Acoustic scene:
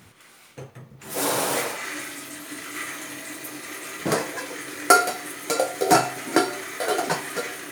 kitchen